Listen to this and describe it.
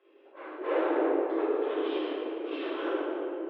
nightmare of christmas future
a neet sound I made by editing my dad talking.
Nightmare, things, comming, future, christmass